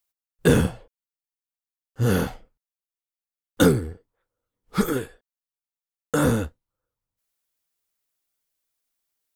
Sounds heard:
human voice